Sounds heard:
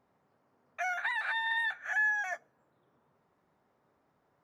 chicken and rooster, fowl, livestock and farm animals and working animals, animal